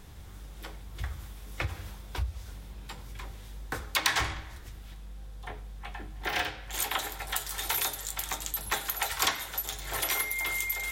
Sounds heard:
door open close, footsteps, keychain, phone ringing